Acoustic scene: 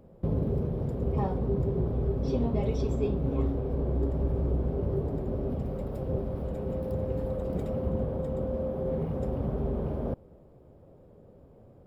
bus